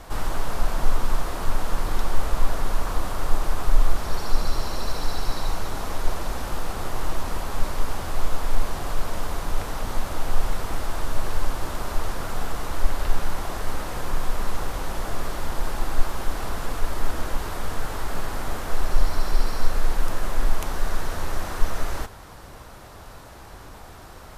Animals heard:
Pine Warbler